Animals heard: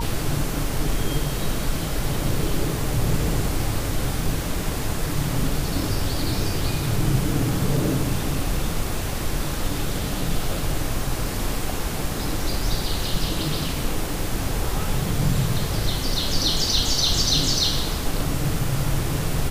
Common Yellowthroat, Hermit Thrush, Northern Waterthrush, Ovenbird